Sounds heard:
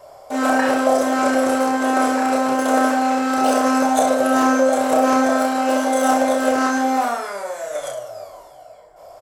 domestic sounds and home sounds